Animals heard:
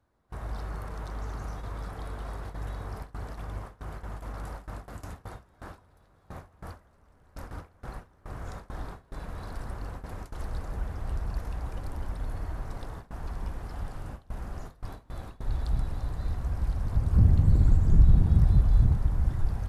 Black-capped Chickadee